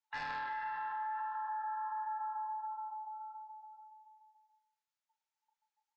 Gas-bottle - Clang
Gas bottle (20 kg) hit with a hose coupler once.
2bar, 80bpm, bottle, bright, gas, hollow, metal, metalwork, steel, tools